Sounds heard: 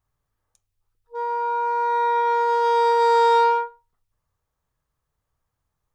wind instrument and woodwind instrument, musical instrument, music